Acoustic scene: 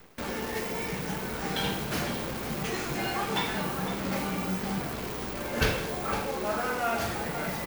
cafe